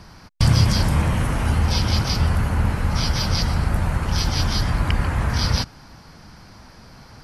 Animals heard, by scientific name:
Pterophylla camellifolia